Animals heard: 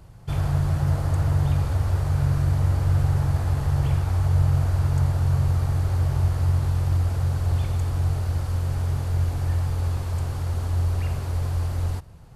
American Robin